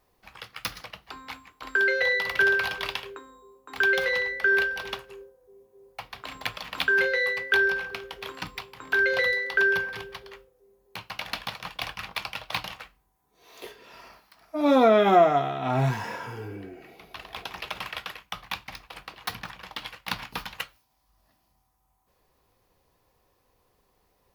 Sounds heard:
keyboard typing, phone ringing